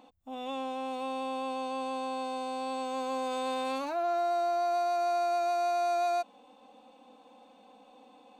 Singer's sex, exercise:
male, long tones